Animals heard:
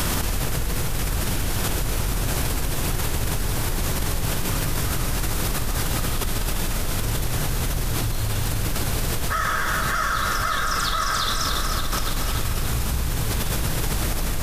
American Crow, Ovenbird